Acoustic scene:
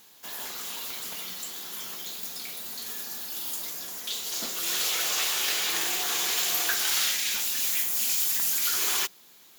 restroom